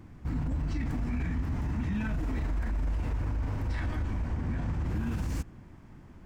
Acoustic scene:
bus